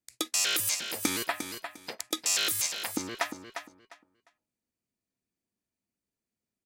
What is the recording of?
BuzzyPercussion 125bpm04 LoopCache AbstractPercussion
Abstract Percussion Loop made from field recorded found sounds
Loop, Abstract